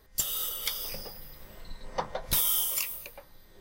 Pneumatic sound effect of screen printing machine
Sound of the pneumatics of a screen printing machine.
industrial, pneumatic, pneumatics, screen-printing, sound-effect